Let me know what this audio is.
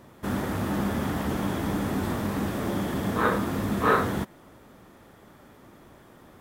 Brisbane Ambience Cane Toad
Recorded after heavy rain in the backyard, some traffic in the background. Cane toad call.
Equipment Rode Podcaster to MacBook Air and normalised in Audacity.